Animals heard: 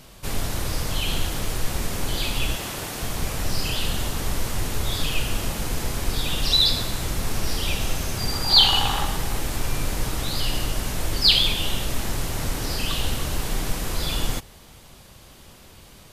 Black-throated Green Warbler, Blue-headed Vireo, Hairy Woodpecker, Red-eyed Vireo